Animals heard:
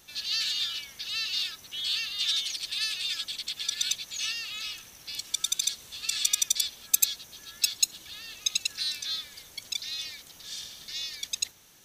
Egyptian Goose, Hadada Ibis, Long-toed Lapwing